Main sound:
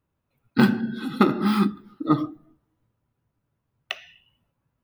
sigh